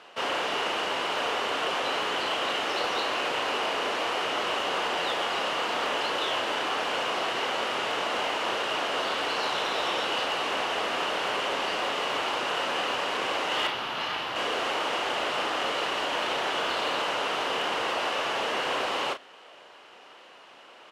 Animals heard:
Fox Sparrow, Steller's Jay